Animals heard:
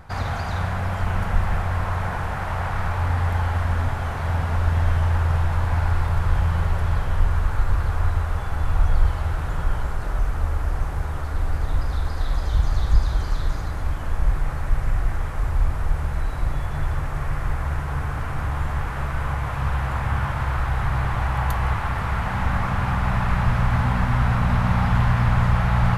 Ovenbird